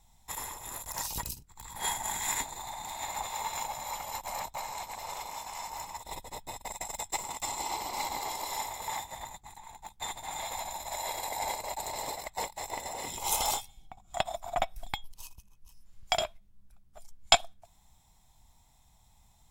ceramic friction small clay pot lid turn slowly grind
friction, turn, small, ceramic, slowly, pot, lid